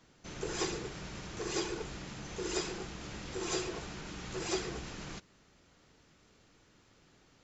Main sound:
slide rail